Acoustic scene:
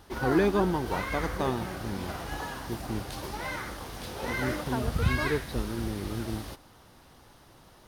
park